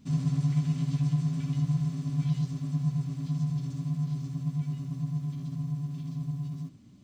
Used the Operator in Ableton to create a sound based on the feeling of stoicism or apathy.
Ableton, Alien, Electronic, Futuristic, Mood, Noise